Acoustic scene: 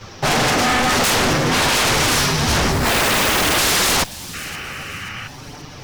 elevator